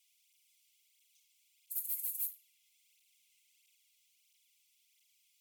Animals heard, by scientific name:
Ephippiger diurnus